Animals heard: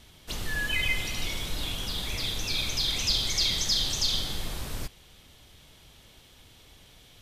Ovenbird, Rose-breasted Grosbeak, Wood Thrush